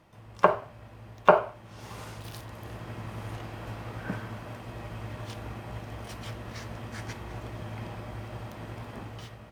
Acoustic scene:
kitchen